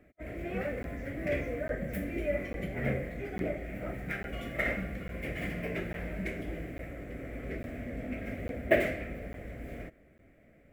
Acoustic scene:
cafe